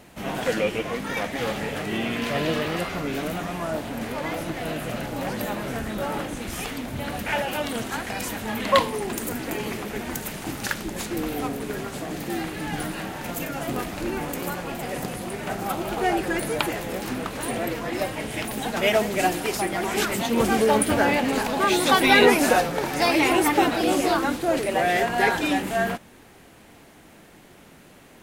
a noisy tourist crowd talks near Palacio de Carlos 5th, Alhambra de Granada, S Spain. Soundman OKM mics, FEL preamp and Edirol R09 recorder
ambiance, field-recording, granada, south-spain, spanish, tourists, voices